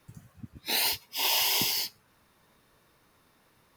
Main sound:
sniff